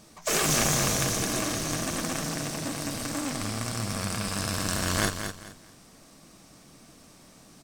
Recorded as part of a collection of sounds created by manipulating a balloon.